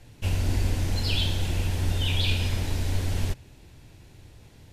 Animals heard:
Red-eyed Vireo